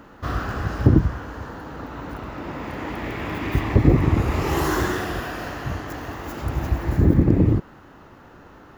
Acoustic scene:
street